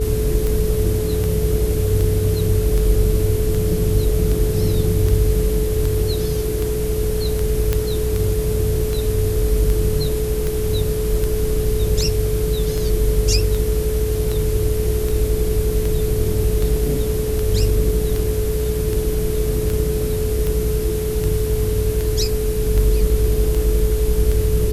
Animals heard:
Hawaii Amakihi